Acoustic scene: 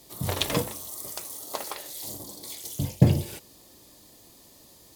kitchen